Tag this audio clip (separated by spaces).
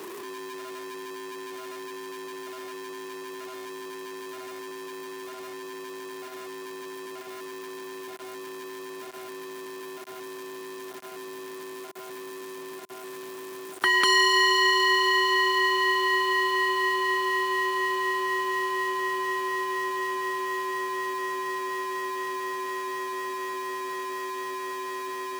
bell bowl brass bronze chime clang ding drone gong harmonic hit meditation metal metallic percussion ring singing-bowl strike tibetan tibetan-bowl ting